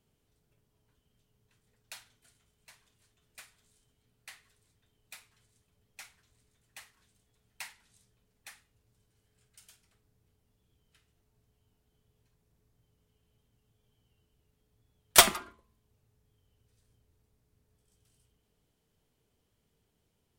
Shooting two cans with the bb gun.
aluminum, bb, can, gun, impact, percussion, plink, tin